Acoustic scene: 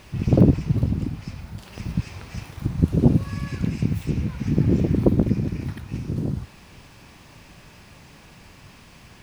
park